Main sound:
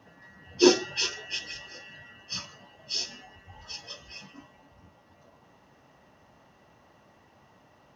sniff